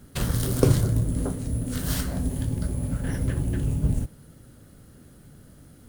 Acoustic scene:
elevator